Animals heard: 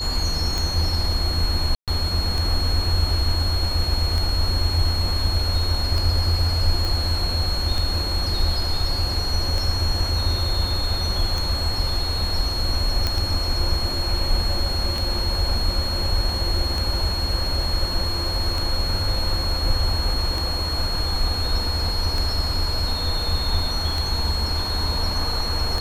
Brown Creeper, Pine Warbler, Winter Wren